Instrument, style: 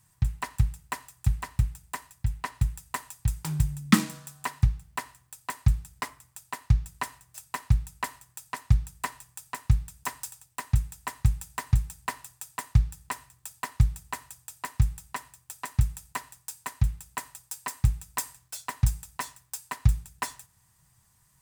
drum kit, latin